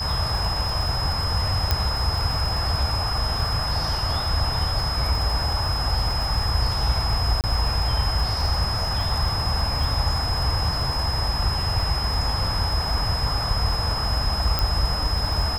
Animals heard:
American Woodcock, Gray Catbird